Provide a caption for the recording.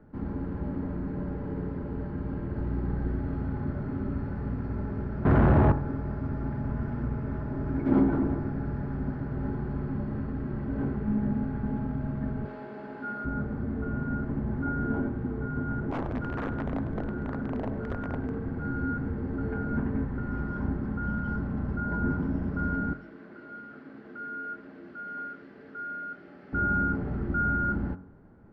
AMB INT CONSTRUCTION FROM APARTMENT POV LOOP
Looping ambiance of Trucks and machinery building an apartment, early state, from inside another (finished) apartment by it. Recorded at approx. 5 meters from the window in front of the area with a Tascam Dr-40.
construction, engine, engines, inside, interior, machinery, truck, trucks